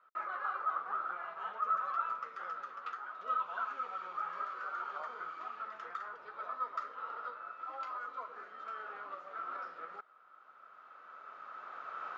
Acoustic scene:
cafe